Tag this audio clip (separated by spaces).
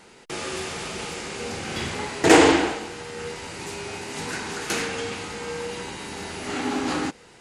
door garage opening